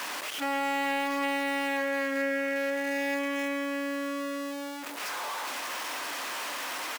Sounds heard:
wind instrument and woodwind instrument, musical instrument, music